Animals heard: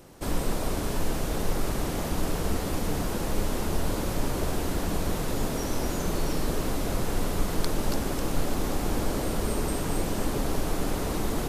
Blackpoll Warbler, Brown Creeper